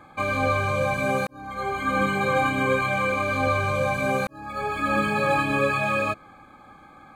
Dreamy. Wave
A short dreamy sound perfect for a videogame.
calm, creepy, magic, meditation, music, noise, piano, spa, study, wave, Zen